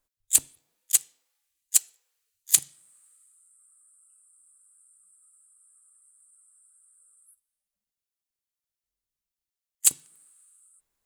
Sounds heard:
fire